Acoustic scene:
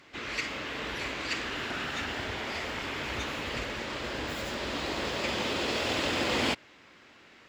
street